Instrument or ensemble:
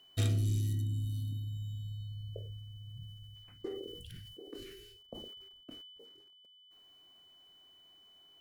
kalimba